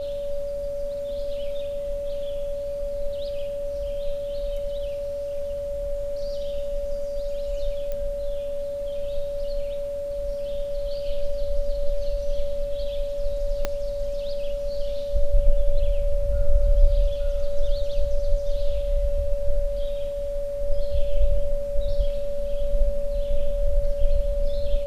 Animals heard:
American Crow, Chestnut-sided Warbler, Eastern Wood pewee, Indigo Bunting, Ovenbird, Red-eyed Vireo